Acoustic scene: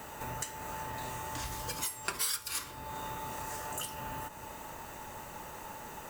kitchen